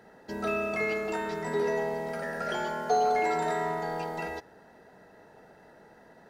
Another melody from Vienna.